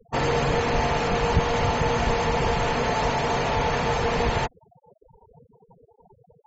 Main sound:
fan